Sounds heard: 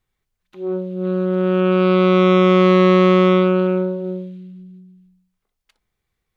wind instrument and woodwind instrument, musical instrument, music